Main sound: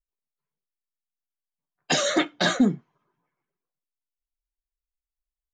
cough